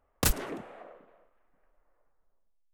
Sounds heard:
gunshot and gunfire, explosion